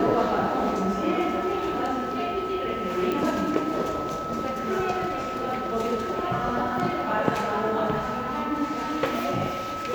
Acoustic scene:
crowded indoor